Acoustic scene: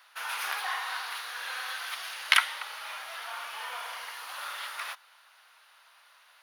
crowded indoor